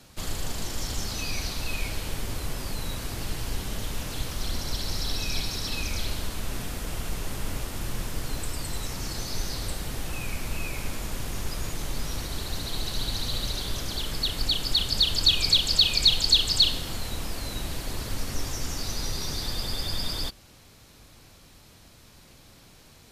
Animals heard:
Black-throated Blue Warbler, Chestnut-sided Warbler, Ovenbird, Pine Warbler, Red Squirrel, Tufted Titmouse